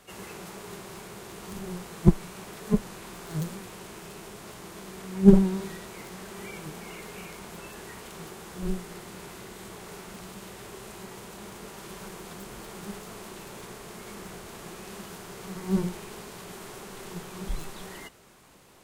Bee Hive 1
Domestic Bee Hive recorded with 2 Rode NT-5 microphones.
ambience, animals, bee, field-recording, flying, hive, insects, nature, swarm